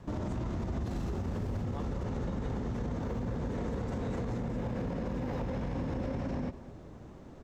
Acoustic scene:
subway